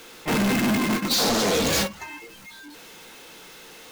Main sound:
sniff